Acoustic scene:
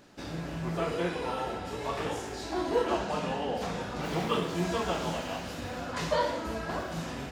cafe